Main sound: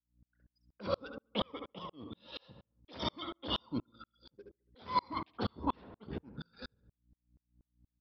cough